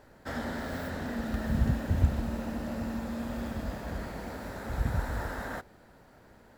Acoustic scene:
street